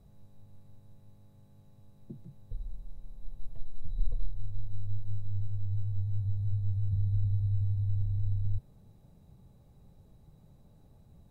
20151126 Fan On Off with Piezo 02
Recording turning the fan on and off with an acoustic-guitar piezo sensor between the fan and the floor.
industrial, fan